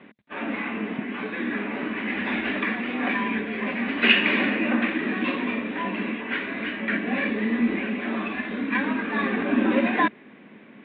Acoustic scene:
restaurant